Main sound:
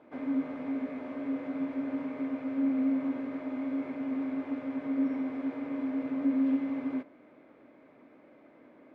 singing